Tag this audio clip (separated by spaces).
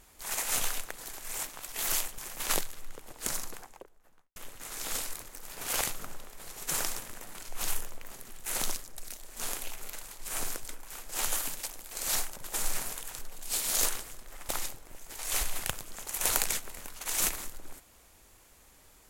Soundfx Finnish-Broadcasting-Company Varvikko Yleisradio Forest Patikoida Trekking Tehosteet Yle Underbrush Hike Askeleet Walk Retkeily Patikointi Trek Rustle